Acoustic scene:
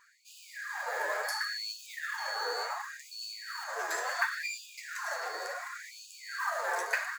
cafe